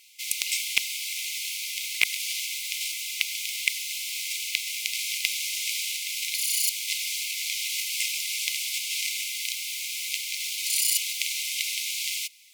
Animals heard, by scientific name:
Rhacocleis germanica